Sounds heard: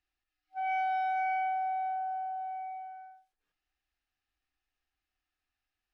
wind instrument and woodwind instrument, musical instrument, music